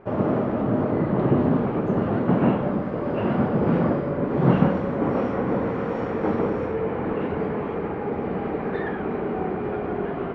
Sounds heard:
subway and metro and underground, rail transport, vehicle